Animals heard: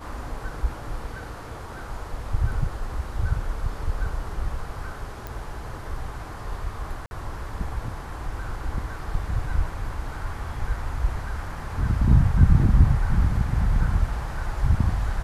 American Crow